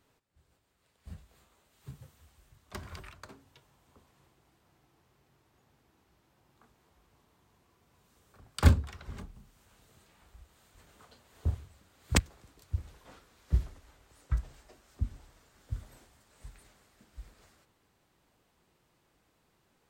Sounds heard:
footsteps, window open close